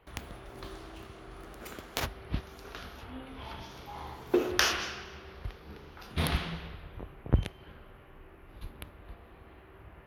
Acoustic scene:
elevator